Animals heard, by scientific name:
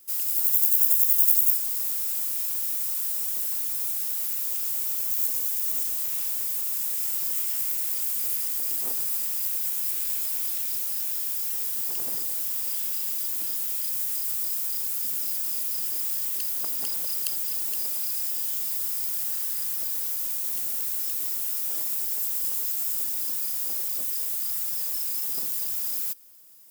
Chorthippus bornhalmi